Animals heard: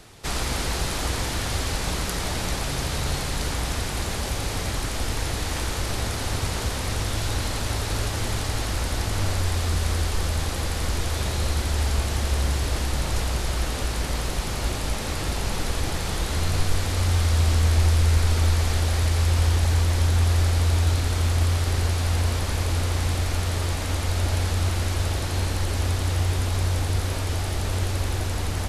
Eastern Wood-Pewee